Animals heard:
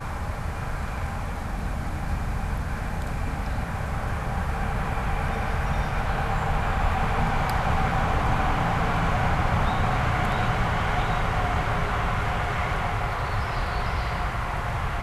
Common Yellowthroat, Eastern Towhee, Song Sparrow